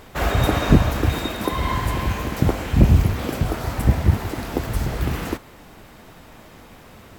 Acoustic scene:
subway station